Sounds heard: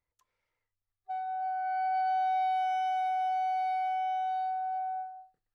wind instrument and woodwind instrument, musical instrument, music